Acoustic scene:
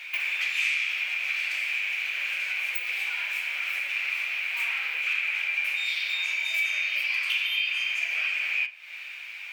subway station